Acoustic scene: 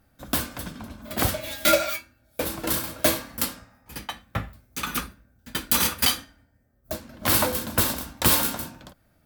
kitchen